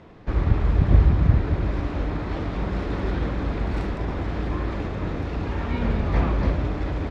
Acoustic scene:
residential area